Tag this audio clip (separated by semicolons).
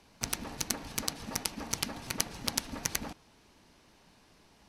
metalwork; power-hammer; machine; quantized; exhaust-vent; work; billeter-klunz; pressure; tools; air; blacksmith; 1bar; labor; motor; crafts; forging; 80bpm